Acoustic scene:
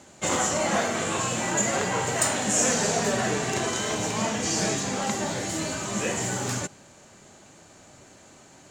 cafe